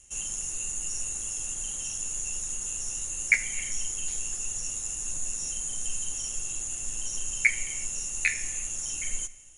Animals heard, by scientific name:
Pithecopus azureus